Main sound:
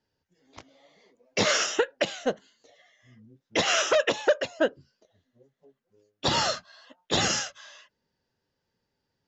cough